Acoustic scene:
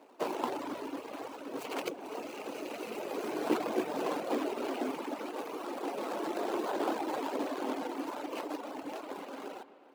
street